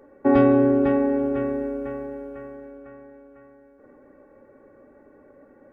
DW B6.9 ECHO
DuB HiM Jungle onedrop rasta Rasta reggae Reggae roots Roots
onedrop, Jungle, HiM, rasta, roots, DuB, reggae